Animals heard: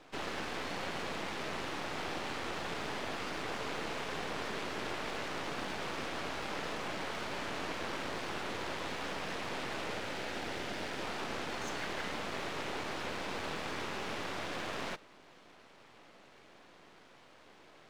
American Robin